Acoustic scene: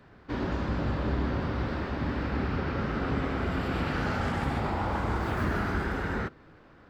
street